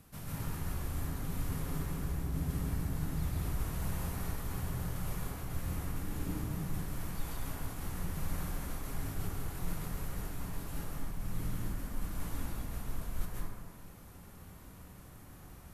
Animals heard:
Gray-crowned Rosy-Finch